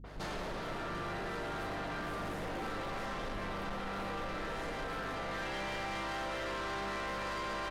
Budapest Cathedral Organ with Tourist Noise 1
H1 Zoom. Cathedral at castle in budapest with tourists with someone playing the organ every now and then